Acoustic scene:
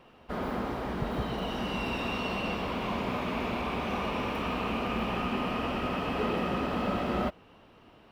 subway station